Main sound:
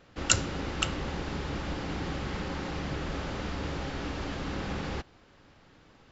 valve